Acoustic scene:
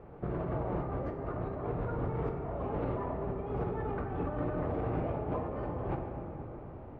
subway